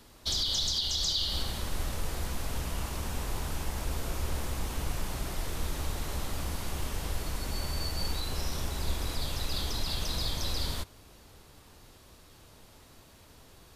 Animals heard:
Black-throated Green Warbler, Ovenbird